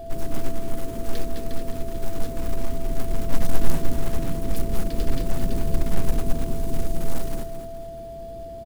Cold Snowy wind
A cold, snowy wind sound recorded at night with something clacking slightly in the backgorund. Occasional wind gusts hit the microphones, making a nice low frequency sound too.
No processing has been applied other than slight amplification.
remote, winter